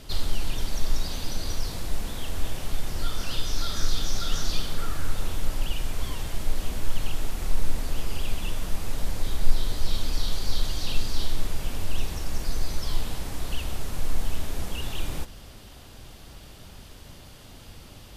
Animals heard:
Chestnut-sided Warbler, Ovenbird, Red-eyed Vireo